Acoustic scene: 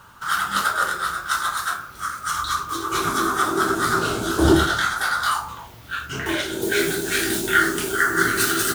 restroom